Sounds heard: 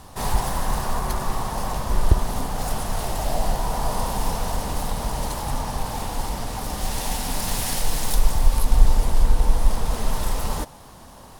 wind